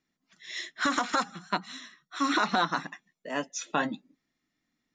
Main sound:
laughter